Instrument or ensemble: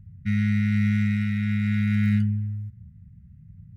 cello